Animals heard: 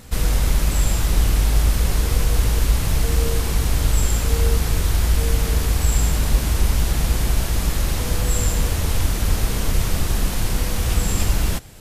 Brown Creeper